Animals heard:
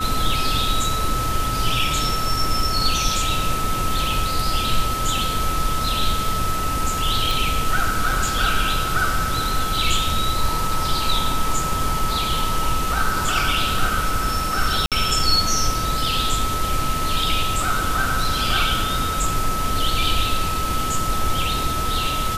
American Crow, Black-throated Green Warbler, Eastern Wood pewee, Red-eyed Vireo, Unknown Mammal